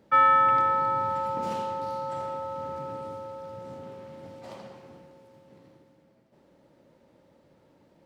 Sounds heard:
percussion, musical instrument, music